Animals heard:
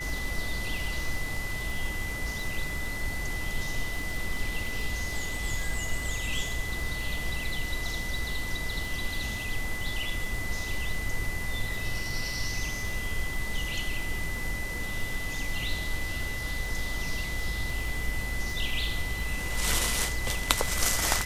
Black-and-white Warbler, Black-throated Blue Warbler, Eastern Wood pewee, Ovenbird, Red-eyed Vireo, Wood Thrush